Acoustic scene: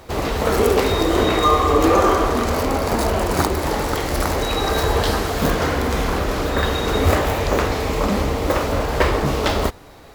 subway station